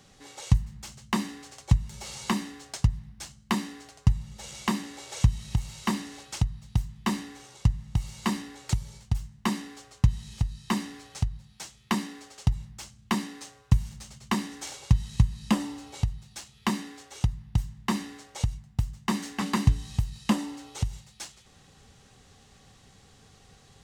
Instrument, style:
drum kit, rock